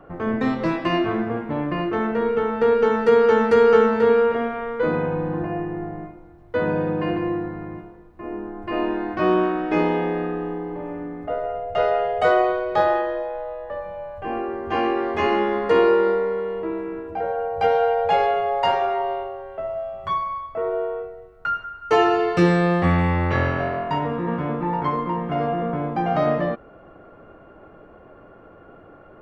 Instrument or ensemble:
solo piano